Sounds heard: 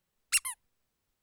squeak